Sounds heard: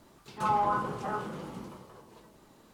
sliding door, door, domestic sounds and home sounds